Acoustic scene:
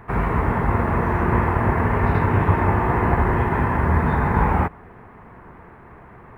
street